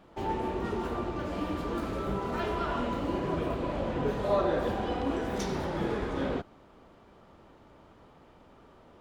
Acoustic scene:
crowded indoor